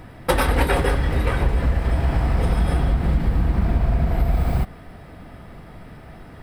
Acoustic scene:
car